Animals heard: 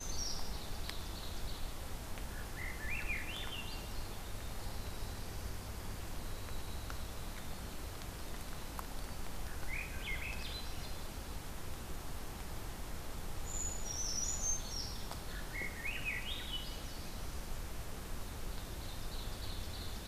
Brown Creeper, Ovenbird, Swainson's Thrush, Winter Wren